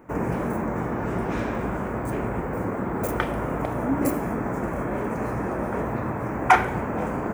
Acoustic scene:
subway station